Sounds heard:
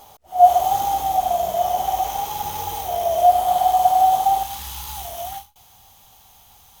wind